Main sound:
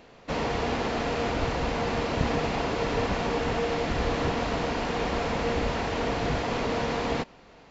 fan